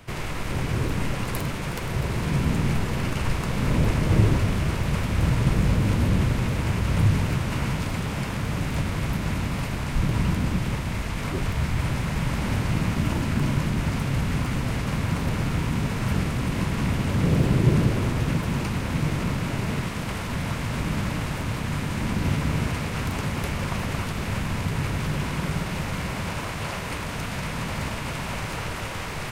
Heavy Rain in a Thunder Storm 04
Huge thunderstorm with constant rumbling. Lots of rain and thunder. Recorded outside but from under a roof.
Be aware that there might be unwanted noise towards the end (footsteps, my dog walking, etc), but there's a lot there to work with.